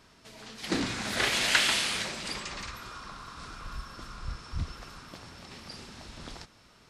Walking out of the hospital emergency room recorded with DS-40.